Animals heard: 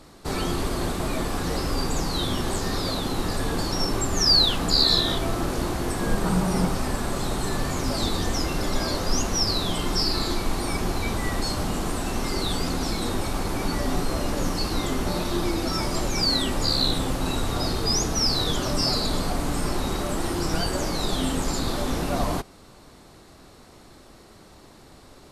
Rufous-collared Sparrow